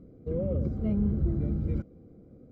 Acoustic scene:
car